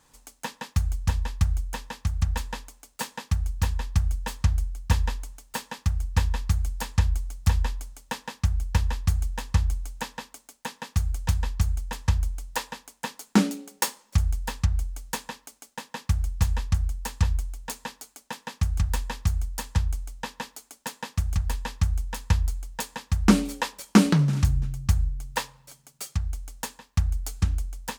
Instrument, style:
drum kit, afrobeat